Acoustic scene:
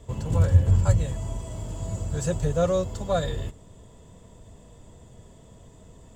car